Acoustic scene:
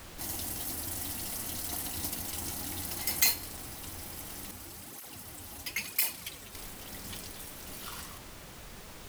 kitchen